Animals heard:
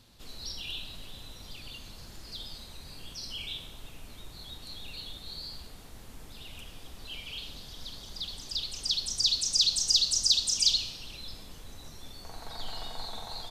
Black-throated Blue Warbler, Blackpoll Warbler, Hairy Woodpecker, Ovenbird, Red-eyed Vireo, Tennessee Warbler, Winter Wren